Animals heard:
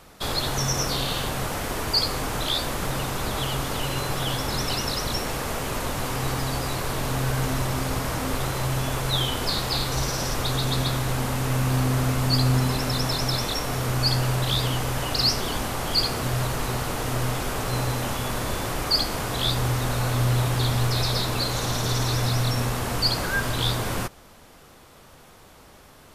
Dusky Flycatcher, Fox Sparrow, MacGillivray's Warbler, Mountain Chickadee, Mountain Quail, Western Tanager